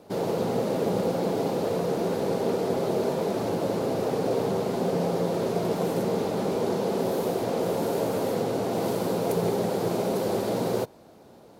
Recorded this inside a car. An attempt to record a car wash. Recorded with an iPhone using Voice Memos.
car, wash, auto, clean, cleaning, brush